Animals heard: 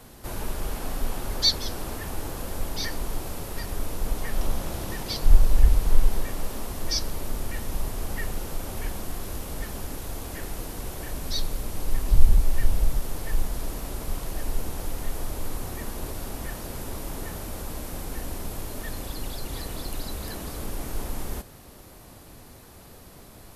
Erckel's Francolin, Hawaii Amakihi